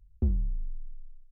Just some hand-made analog modular kick drums
Synth, Analog, Recording, Modular, Kick